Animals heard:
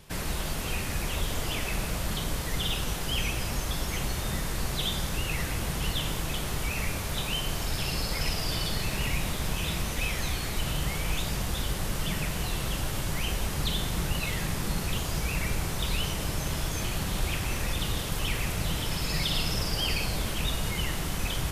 American Robin, Hermit Warbler, Orange-crowned Warbler